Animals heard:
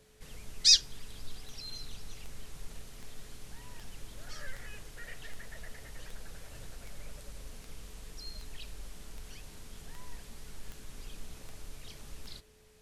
Erckel's Francolin, Hawaii Amakihi, House Finch, Warbling White-eye